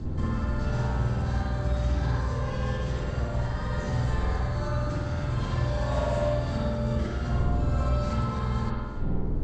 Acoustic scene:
restaurant